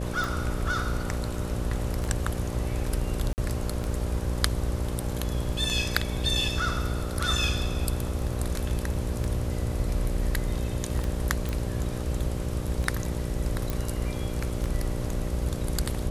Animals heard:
American Crow, Blue Jay, Wood Thrush